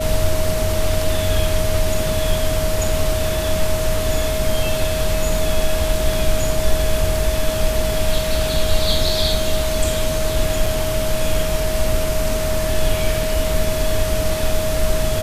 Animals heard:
Blue Jay, Hermit Thrush, Ovenbird